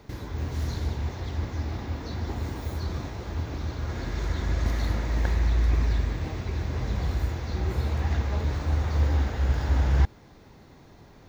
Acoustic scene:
residential area